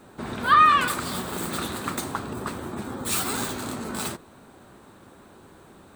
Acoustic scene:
park